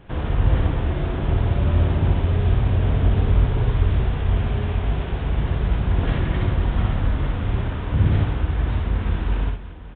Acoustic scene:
bus